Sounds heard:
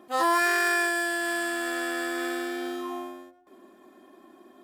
harmonica, musical instrument, music